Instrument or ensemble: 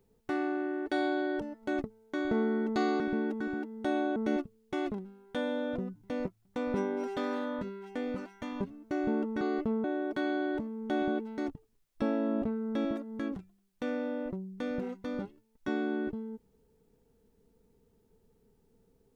acoustic guitar